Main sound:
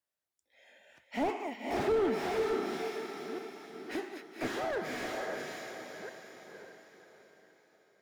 sneeze